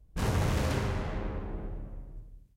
CLUSTER DIMINUENDO - 2
braams, cinematic, orchestral